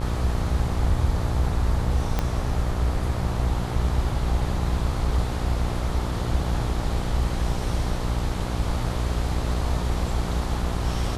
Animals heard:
Gray Catbird